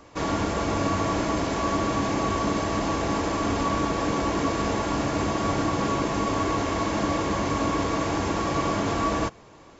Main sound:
fan